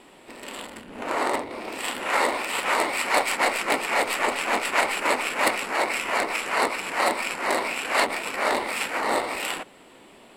This is the sound of me lightly Scraping a Stanley Knife on a Macbook Pro.
Recorded on a Tascam DR-40.